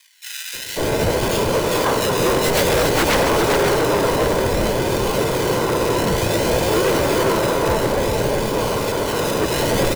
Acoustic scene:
crowded indoor